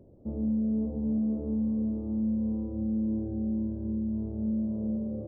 Ambient texture made from a bowed guitar. Grows gradually then dissipates.
ambience, ambient-guitar, bowed-guitar, guitar, sfx